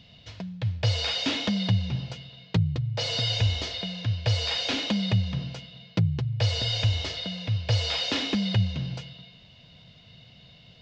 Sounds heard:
drum kit, percussion, musical instrument, music